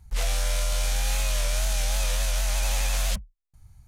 EXCISION VIBRATO BASS
This is te same sound of my excision bass version, on this one i included a lfo vibrato
I dont think this sound will be useful but is a kind of funny sound to make